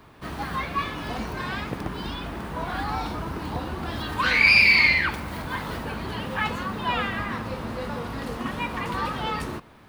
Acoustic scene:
park